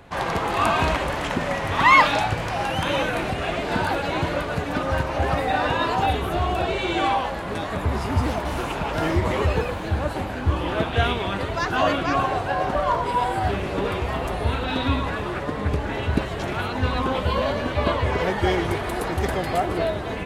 domingo familiar por la educacion 08 - canticos varios
ahora guacho el pueblo se organiza
el que no salta es infiltrado
esta cancion no rima, no importa, estoy contento
de fondo rosa espinoza
recital, crowd, park, santiago, chile, estudiantil, ohiggins, familiar, educacion, movimiento, publico, domingo, parque